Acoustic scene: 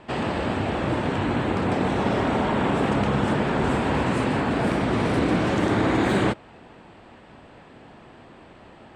street